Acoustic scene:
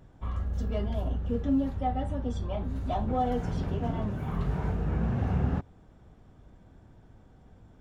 bus